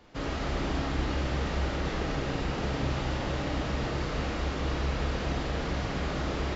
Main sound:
fan